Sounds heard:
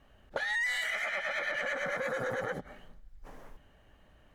livestock and farm animals and working animals, animal